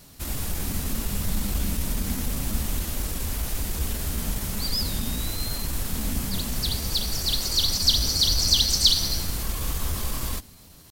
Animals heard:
Eastern Wood pewee, Ovenbird, Pine Warbler